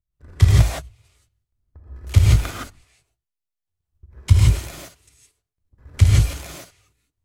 Monster footsteps on wood
A set of Monster footsteps i made for a podcast, when the monster steps down he breaks the wood underneath him. It sounds even better if you over lay this with monsters breathing
If you make anything with this please share :)
wooden, rip, monster, stomping, cracking, wood